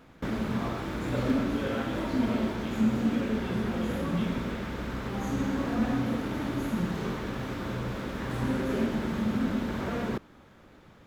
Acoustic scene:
cafe